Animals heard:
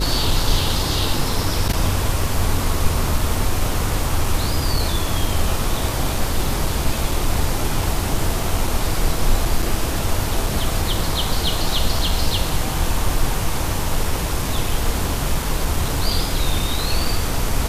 Black-throated Blue Warbler, Eastern Wood pewee, Ovenbird